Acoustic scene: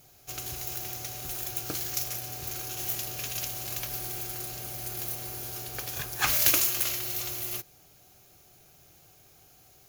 kitchen